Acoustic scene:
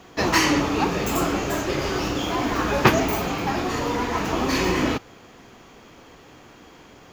restaurant